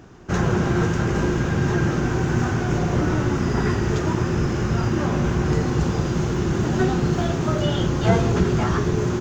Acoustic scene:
subway